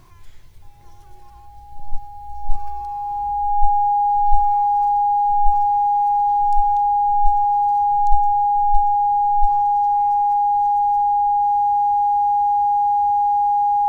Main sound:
mosquito